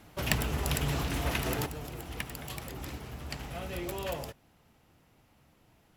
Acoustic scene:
crowded indoor